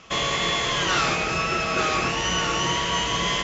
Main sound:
pump